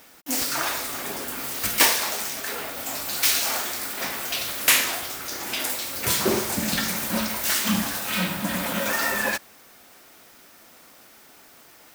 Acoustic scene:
restroom